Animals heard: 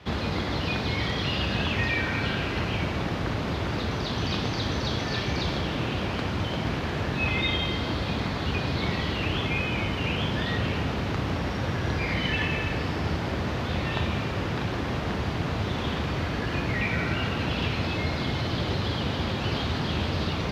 Black-throated Green Warbler, Ovenbird, Red-eyed Vireo, Rose-breasted Grosbeak, Wood Thrush